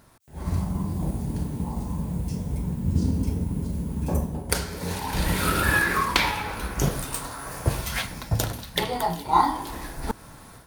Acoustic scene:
elevator